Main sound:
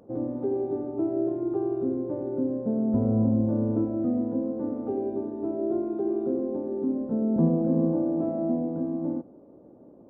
piano